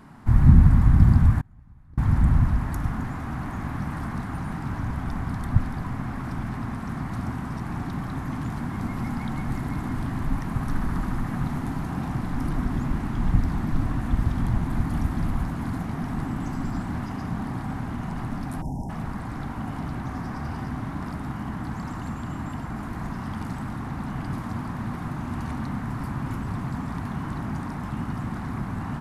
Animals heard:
Black-capped Chickadee, White-breasted Nuthatch